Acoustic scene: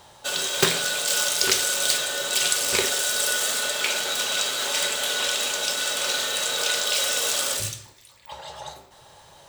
restroom